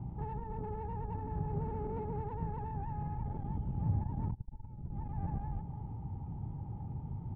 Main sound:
mosquito